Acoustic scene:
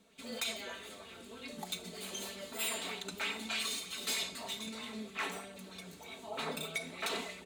restaurant